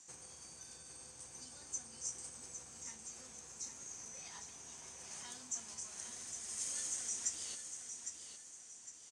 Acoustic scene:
bus